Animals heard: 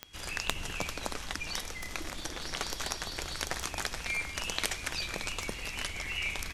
Hawaii Amakihi, Iiwi, Red-billed Leiothrix